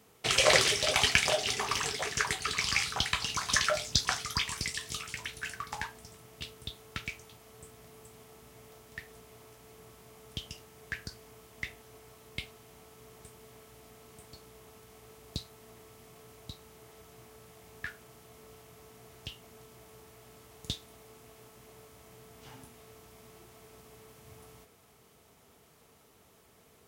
Filling up a bathtub with water.